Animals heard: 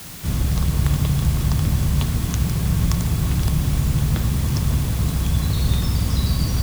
Golden-crowned Kinglet, Winter Wren